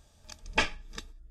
Radio band switch 03 mic
recorded sound of the band changing switch, the same old radio. ITT.
AM, ambient, effect, radio, radio-noise, switch